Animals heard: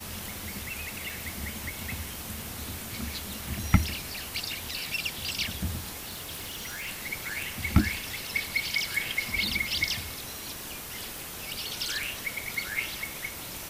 Slate-colored Boubou